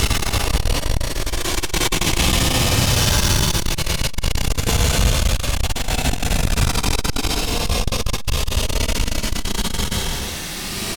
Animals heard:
Black-throated Blue Warbler, Chestnut-sided Warbler